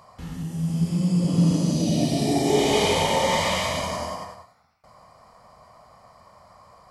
scary!I used my laptop's recorder.